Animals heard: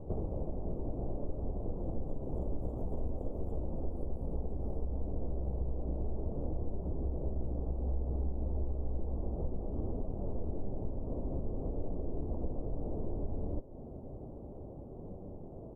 Black-throated Green Warbler, Ovenbird, Red-eyed Vireo